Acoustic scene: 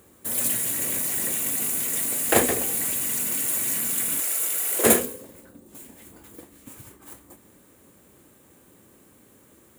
kitchen